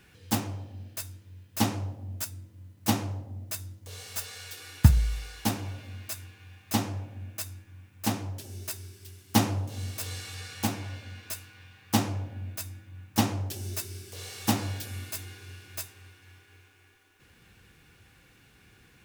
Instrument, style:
drum kit, rock